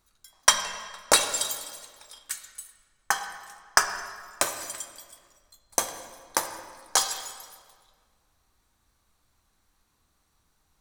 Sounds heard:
shatter, glass